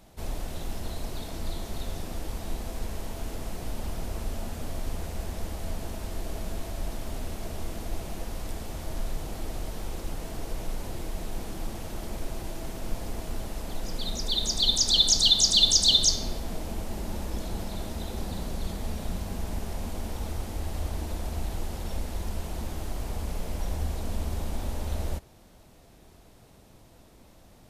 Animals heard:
Ovenbird